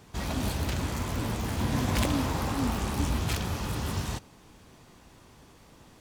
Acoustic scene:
residential area